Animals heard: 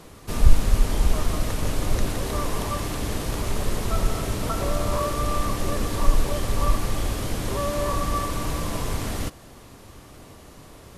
Canada Goose